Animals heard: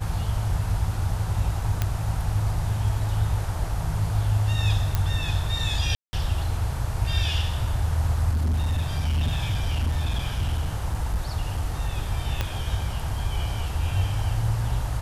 Blue Jay